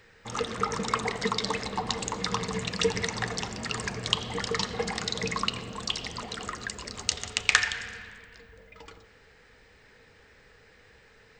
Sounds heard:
water tap and faucet, water, liquid, domestic sounds and home sounds